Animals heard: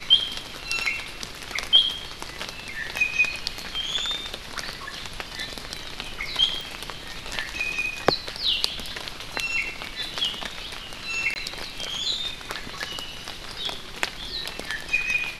Iiwi, Warbling White-eye